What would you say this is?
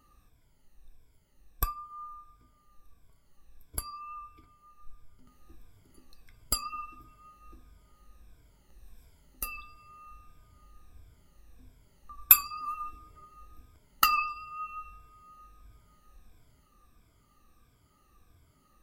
Sound of flicking a half filled glas of wine